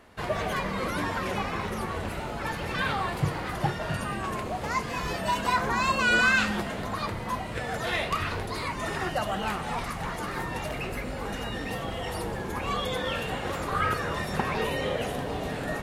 Recording with my Zoom H4next.
It was a beautiful Sunday afternoon at Zhongxing Children Park.